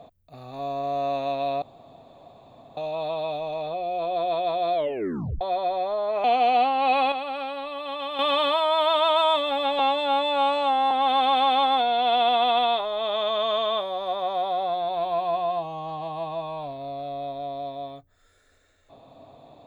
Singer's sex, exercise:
male, scales